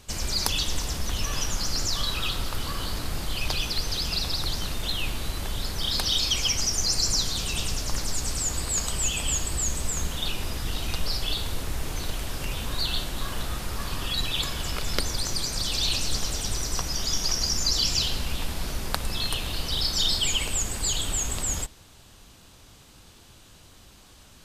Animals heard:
Black-and-white Warbler, Chestnut-sided Warbler, Mourning Warbler, Red-eyed Vireo, Tennessee Warbler, Yellow-rumped Warbler